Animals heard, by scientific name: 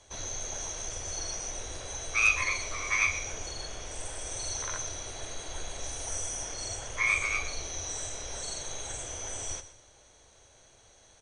Boana albomarginata, Leptodactylus notoaktites, Phyllomedusa distincta